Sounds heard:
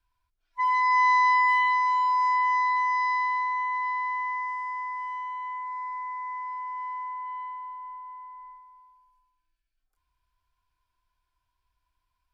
wind instrument and woodwind instrument, musical instrument, music